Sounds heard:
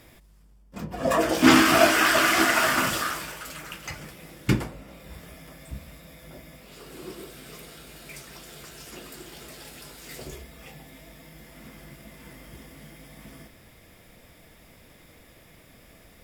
footsteps, running water, toilet flushing